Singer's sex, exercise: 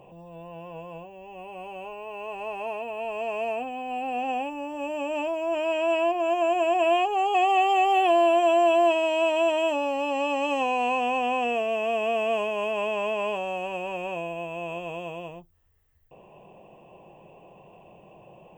male, scales